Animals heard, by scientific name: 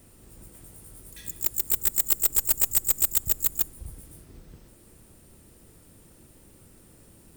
Pholidoptera macedonica